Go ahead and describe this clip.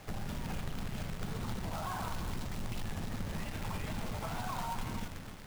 Luang Prabang Morning
City, East, Laos, Luang, Morning, Prabang, South